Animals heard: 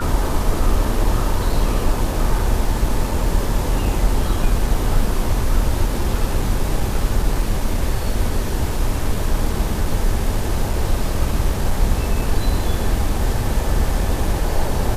Hermit Thrush, Red-eyed Vireo